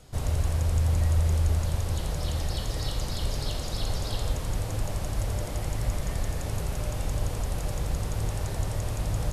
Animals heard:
Ovenbird